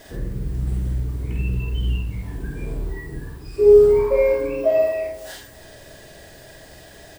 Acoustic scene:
elevator